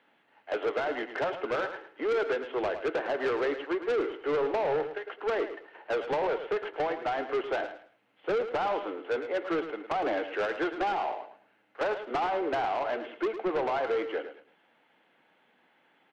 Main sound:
beep or bleep